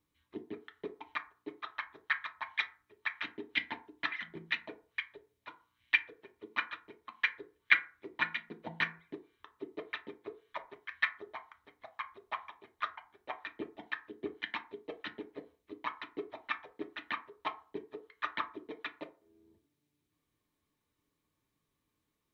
Some wah wah guitar I recorded for a video, sharing the guitar take from the track. Tascam DR-40 through a digital performer DRV-100 (best mic I had at the time) recording a Stratocaster playing through a Crybaby wah pedal into a Fender Twin Reverb Amp.
crybaby, electric-guitar, fender, guitar, porn-music, stratocaster, twin-reverb, wah-wah